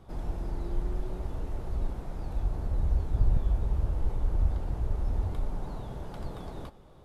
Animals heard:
Red-winged Blackbird